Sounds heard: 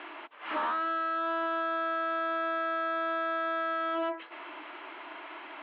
trumpet, brass instrument, musical instrument, music